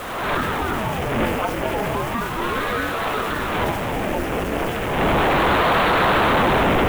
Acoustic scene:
crowded indoor